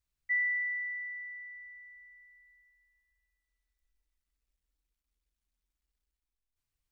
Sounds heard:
piano, keyboard (musical), musical instrument, music